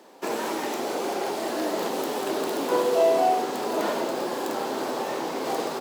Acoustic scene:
restaurant